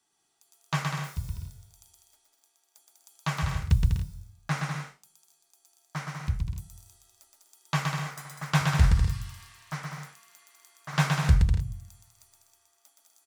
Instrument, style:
drum kit, rock